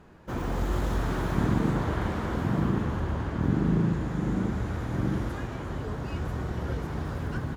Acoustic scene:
street